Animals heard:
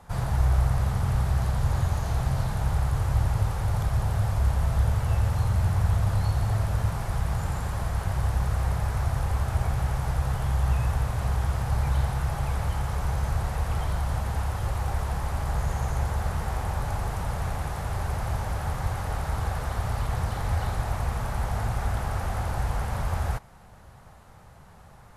Gray Catbird